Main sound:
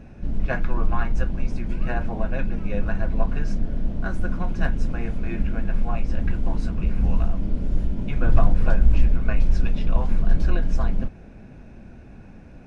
speech